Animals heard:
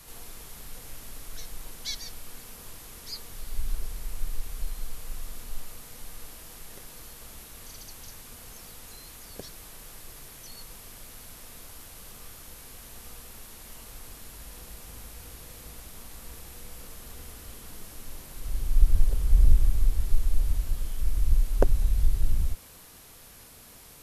Hawaii Amakihi, Warbling White-eye